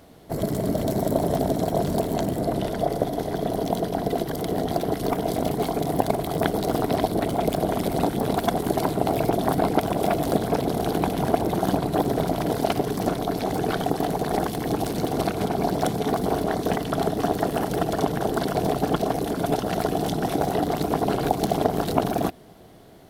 Household - Kitchen - Water Boiling
close up recording of boiling water on an electric hob.
cook, kitchen, water-boiling, water, pot, cooking, stove, kettle, pan, boil, boiling